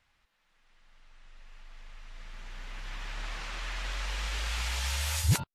awesome sound
a soud made by reversing techno drop by thecluegeek
electric, sound, weird